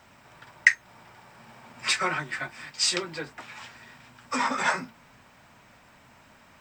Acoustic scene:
elevator